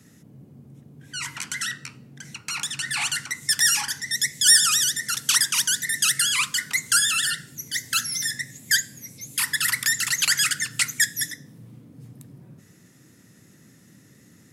Marker on a whiteboard
marker, white-board, squeaking, office